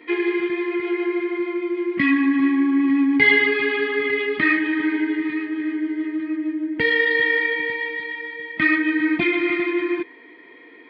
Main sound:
guitar